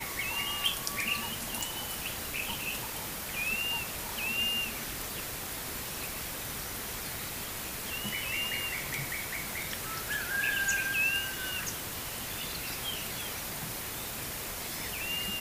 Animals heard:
Blue-naped Mousebird